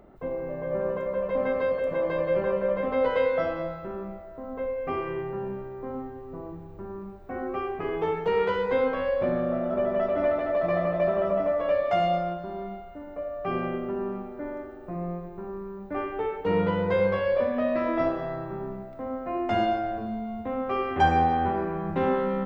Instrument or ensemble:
solo piano